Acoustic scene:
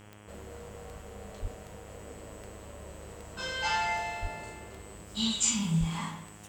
elevator